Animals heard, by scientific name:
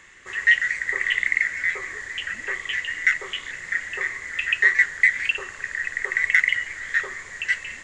Boana bischoffi, Boana faber, Leptodactylus latrans, Sphaenorhynchus surdus